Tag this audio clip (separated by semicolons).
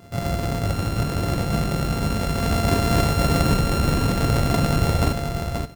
PAISAJE-SONORO; SOUNDSCAPE; VECTORES-SONOROS